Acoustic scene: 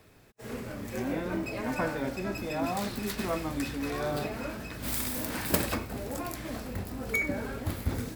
crowded indoor